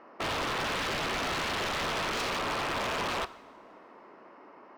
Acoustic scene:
street